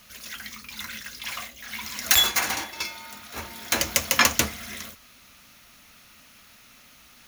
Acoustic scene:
kitchen